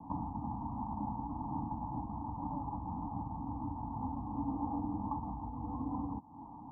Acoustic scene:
park